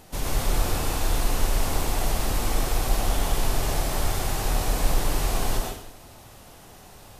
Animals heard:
Blue-headed Vireo